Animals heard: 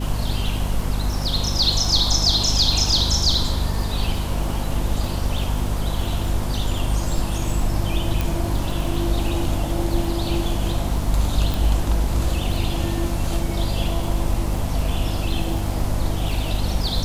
Blackburnian Warbler, Ovenbird, Red-eyed Vireo